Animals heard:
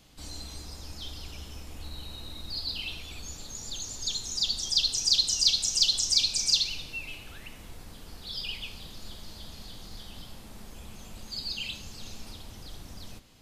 Black-and-white Warbler, Ovenbird, Red-eyed Vireo, Rose-breasted Grosbeak, Tennessee Warbler, Winter Wren